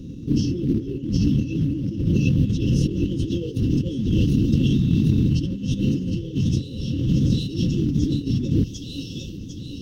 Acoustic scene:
car